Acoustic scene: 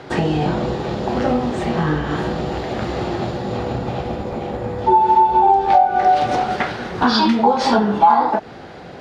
elevator